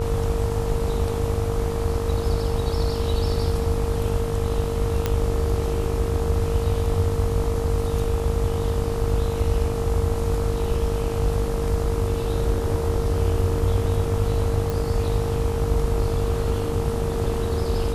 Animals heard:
Common Yellowthroat